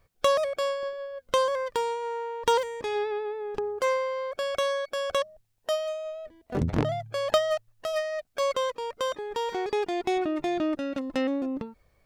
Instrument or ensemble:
acoustic guitar